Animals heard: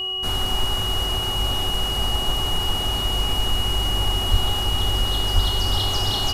Ovenbird